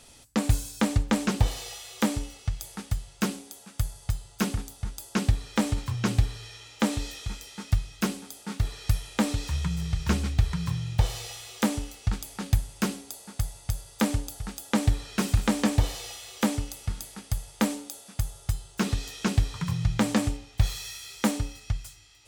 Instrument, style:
drum kit, funk